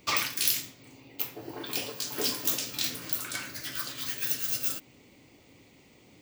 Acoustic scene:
restroom